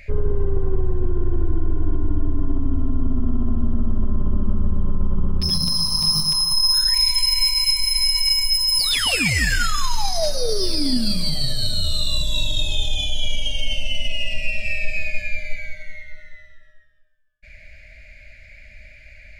Fx Glitch 2
fx, glitch